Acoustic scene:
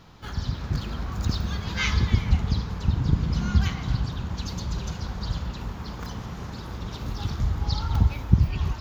park